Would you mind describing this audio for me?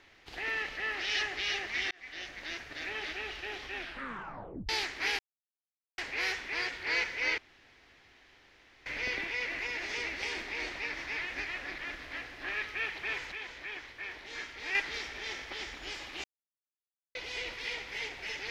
North Yorks Mallard Frenzy
A binaural recording of Mallard ducks at a fishing lake in the wilds of North Yorkshire (near Helmsley). There is an unexpected Pheasant 'take-off' at 1:24.
Recorded using a home-made pair of Primo EM172 binaural mics into a Zoom H2.n.
ambiance, binaural, duck, field-recording, Mallard, North-Yorkshire, Primo-EM172, Zoom-H2n